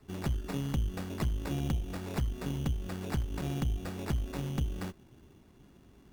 Trought the beat - Techno house track loop 125bpm
125bpm, beat, club, dance, effect, electro, electronic, fx, house, kick, loop, music, original, pan, panning, rave, snare, sound, synth, techno, trance, voice